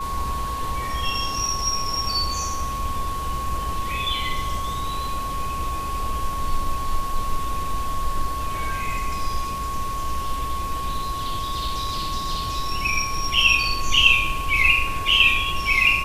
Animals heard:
American Robin, Black-throated Green Warbler, Eastern Wood pewee, Ovenbird, Wood Thrush